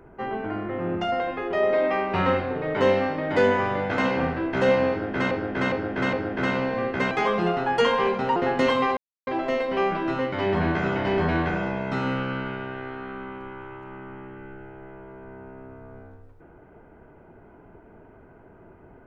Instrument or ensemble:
solo piano